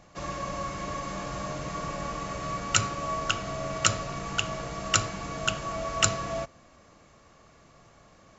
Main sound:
valve